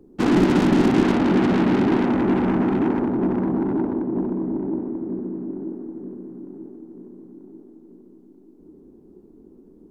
psycho texture
A most thrilling texture
joltin'joe's
drone, horror, thriller